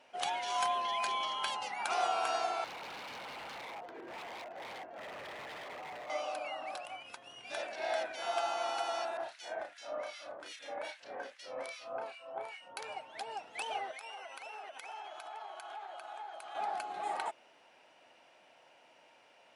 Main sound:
singing